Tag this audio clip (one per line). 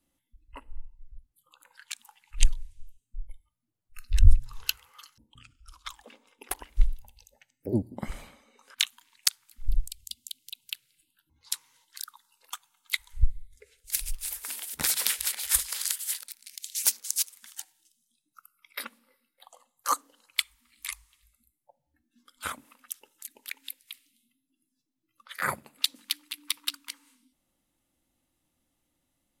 unwrap
wrapper
gum
chew
chewing